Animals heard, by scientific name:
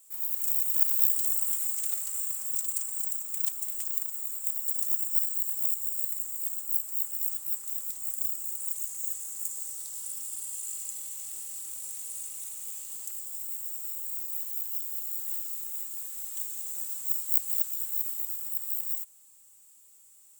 Platycleis albopunctata